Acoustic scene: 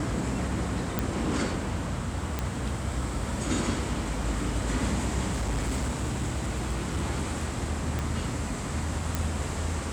street